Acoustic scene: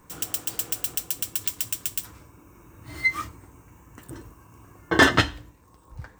kitchen